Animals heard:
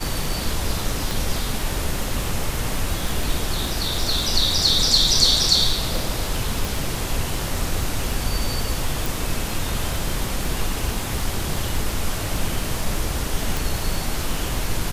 Black-throated Green Warbler, Ovenbird